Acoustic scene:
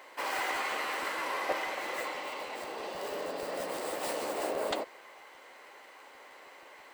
car